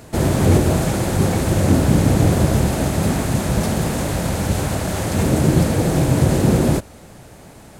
Rainy night with thunder and water dropping
Backyard in a city with heavy rain and thunder. You hear the rain dropping on the floor and sometimes on the drain.
storm, drops, city